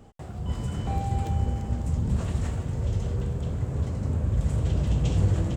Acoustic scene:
bus